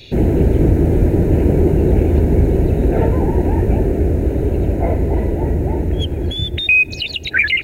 CFv1 track06
california, sherman-island, sturnella-neglecta